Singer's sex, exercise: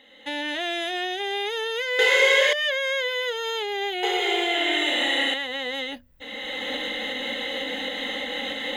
female, scales